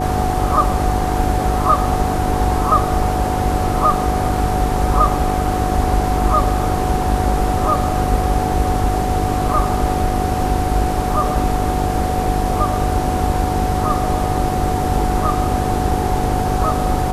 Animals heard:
Canada Goose